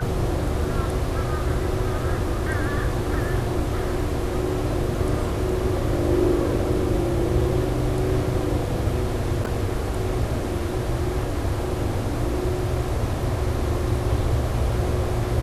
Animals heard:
American Crow